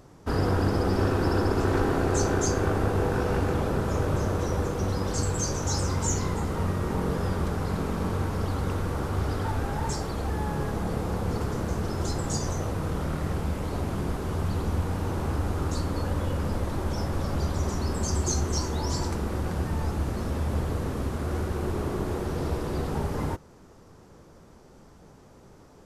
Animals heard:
Rufous-capped Warbler